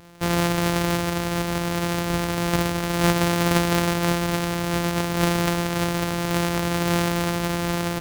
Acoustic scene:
residential area